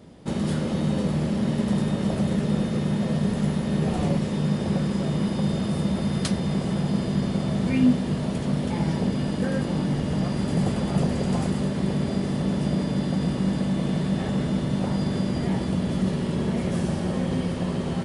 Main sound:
bus